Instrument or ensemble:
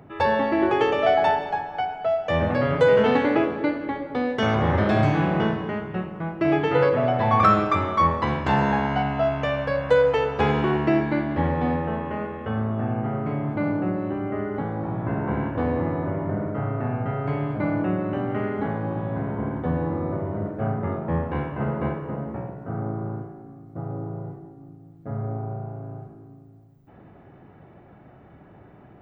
solo piano